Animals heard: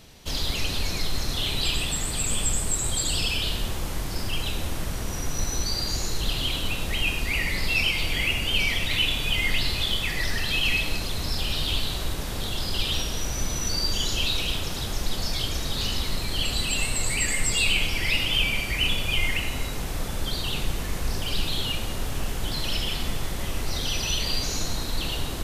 Black-and-white Warbler, Black-throated Green Warbler, Dark-eyed Junco, Ovenbird, Red-eyed Vireo, Rose-breasted Grosbeak, White-throated Sparrow